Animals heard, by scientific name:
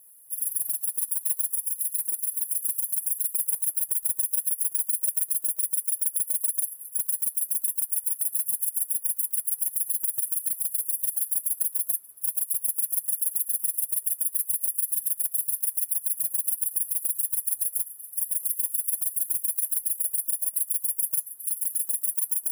Tettigonia viridissima